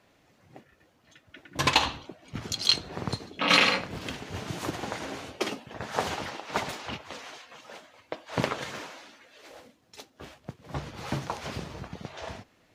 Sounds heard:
door open close, footsteps, keychain